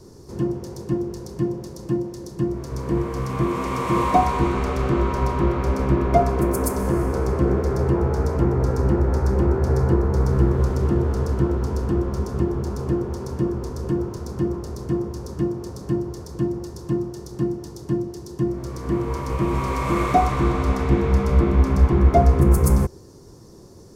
Orchestral Suspense Loop 2
Free!
120 BPM loop. Suspenseful and dramatic.
Passing, Music, Dark, Scary, Movie, Horror, Cluster, Cinematic, Atmosphere, Free, Being-Followed, Drone, Travel, Suspense, Orchestral, Thriller, Chase, Spooky, Film, Snooping, Ambient